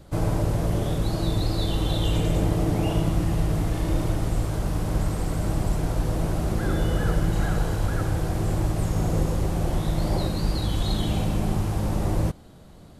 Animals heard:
American Crow, Veery, Wood Thrush